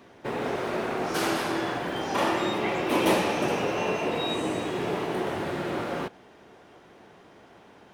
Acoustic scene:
subway station